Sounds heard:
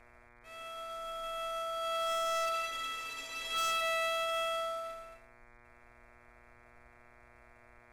bowed string instrument, musical instrument, music